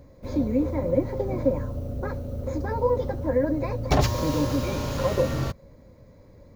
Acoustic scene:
car